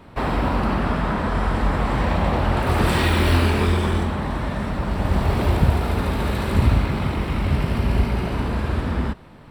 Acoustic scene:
residential area